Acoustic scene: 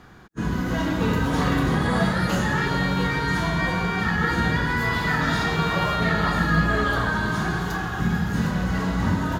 restaurant